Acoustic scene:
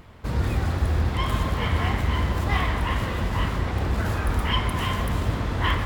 residential area